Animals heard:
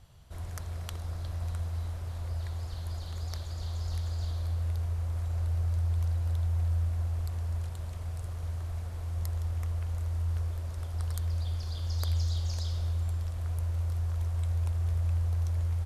Ovenbird